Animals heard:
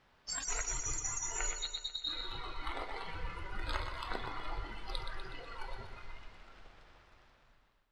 Winter Wren